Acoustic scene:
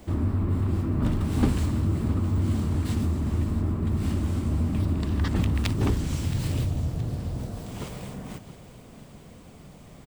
car